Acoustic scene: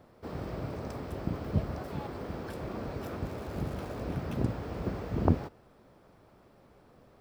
park